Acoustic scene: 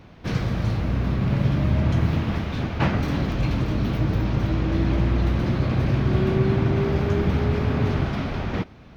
bus